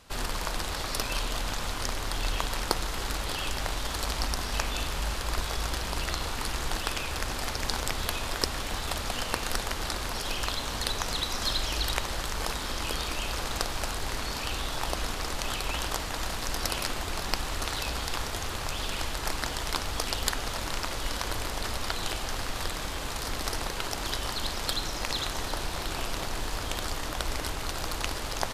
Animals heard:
Ovenbird, Red-eyed Vireo